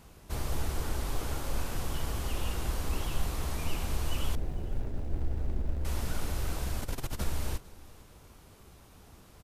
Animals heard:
American Crow, Scarlet Tanager